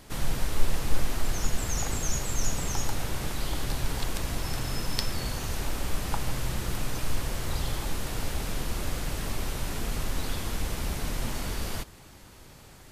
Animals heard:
Black-and-white Warbler, Black-throated Green Warbler, Yellow-bellied Flycatcher